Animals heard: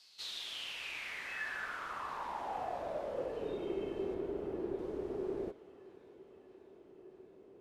Wood Thrush